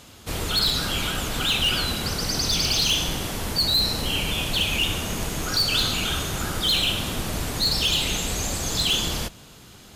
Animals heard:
American Crow, Black-and-white Warbler, Black-throated Blue Warbler, Red-eyed Vireo